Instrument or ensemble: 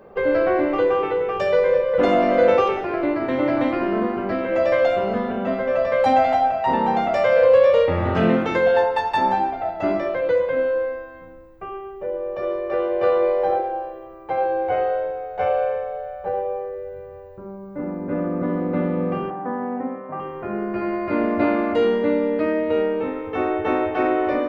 solo piano